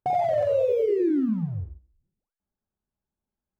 Attack Zound-10
Similar to "Attack Zound-01" but with a longer decay. This sound was created using the Waldorf Attack VSTi within Cubase SX.